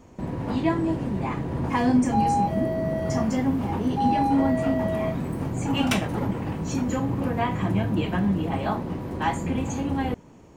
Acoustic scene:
bus